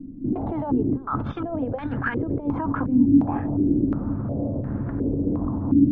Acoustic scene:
car